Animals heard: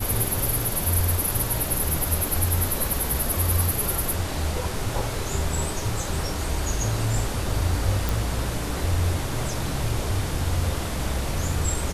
Chestnut-capped Brushfinch